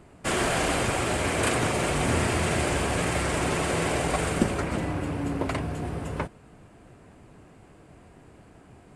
Pulls up and Parks Car
Car pulling up
car, vehicle, engine